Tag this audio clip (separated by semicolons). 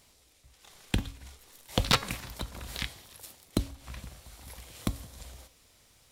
rustle; fall; leaf; rocks